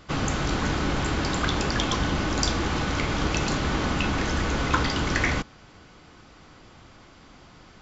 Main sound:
pump